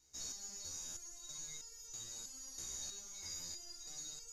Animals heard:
Spot-winged Antshrike